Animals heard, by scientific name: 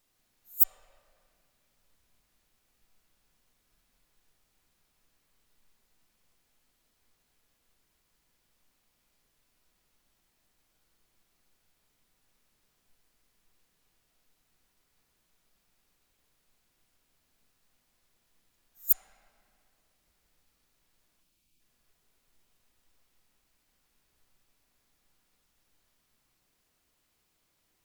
Poecilimon affinis